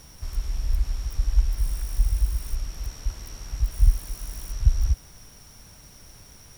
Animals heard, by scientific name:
Conocephalus brevipennis